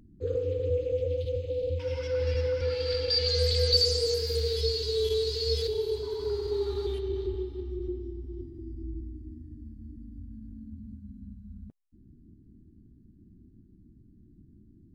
ambience regarding coming and going of alien spaceships
alien, outerspace, sf, space-ships